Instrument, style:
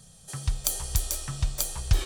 drum kit, jazz